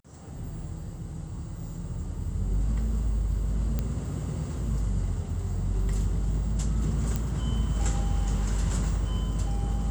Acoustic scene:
bus